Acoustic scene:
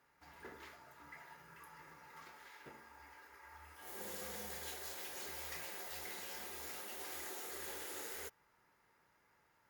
restroom